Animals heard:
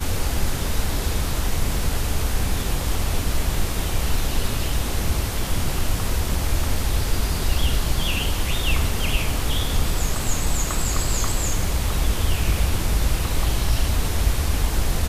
Black-and-white Warbler, Ovenbird, Scarlet Tanager, Veery